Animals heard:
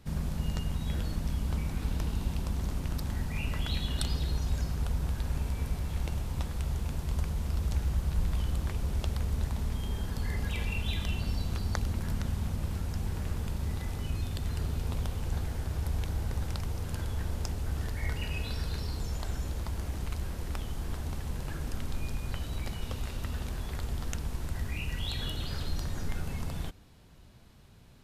Hermit Thrush, Red-winged Blackbird, Swainson's Thrush